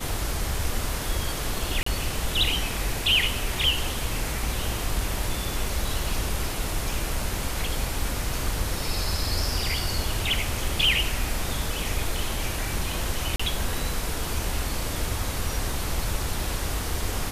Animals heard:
Orange-crowned Warbler, Western Tanager